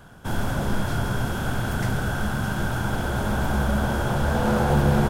ambience in my driveway 07182013 1
Ambience recorded in my driveway at night after heavy rains.